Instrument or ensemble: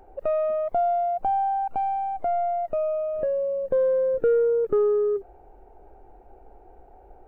electric guitar